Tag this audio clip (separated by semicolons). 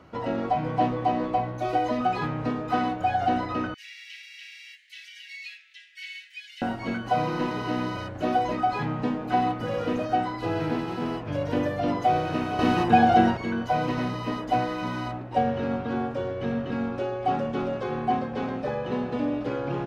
1906; antique; arcade; coin-operated; earthquake; field-recording; fire; Fishmans; game; historic; keys; machine; marvel; Mecanique; mechanical; Musee; museum; music-box; old; old-time; orchestrion; piano; player; player-piano; San-Francisco; survivor; Sutro; upright-grand; vintage; Wharf